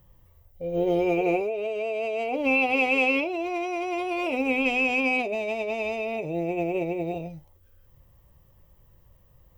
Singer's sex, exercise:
male, arpeggios